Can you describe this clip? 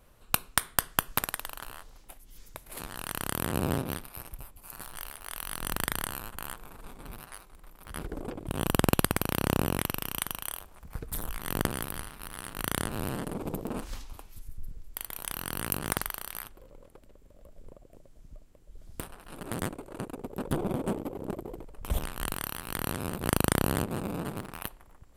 Table tennis ball rolling on a stone bathroom floor and inside a bathtub.